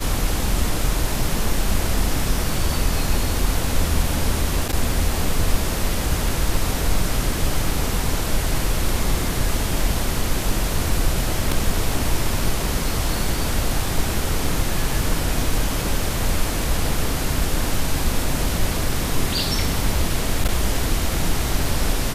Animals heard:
Acadian Flycatcher, Black-throated Green Warbler